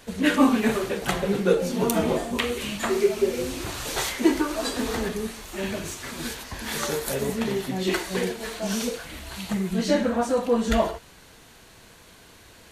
Himalaya Lodge Nepal atmosphere interior
quite conversations in a remote Himalayan lodge